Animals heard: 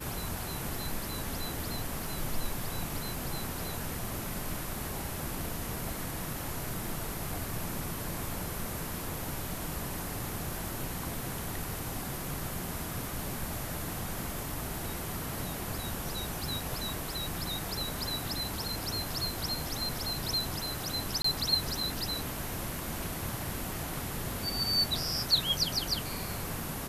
American Pipit, White-crowned Sparrow